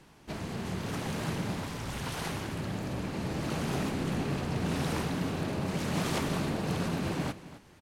Duna River Ship Beach ZOOM0003
River Ship Beach
Ship, Peoples, beach, soundscape, field-recording, Humans, waves, Peaceful